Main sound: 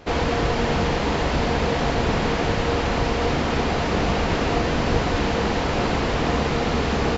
fan